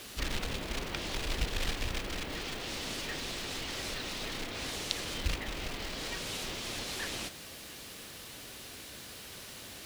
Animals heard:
Erckel's Francolin